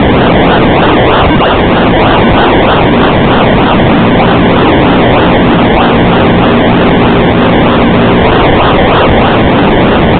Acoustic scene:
kitchen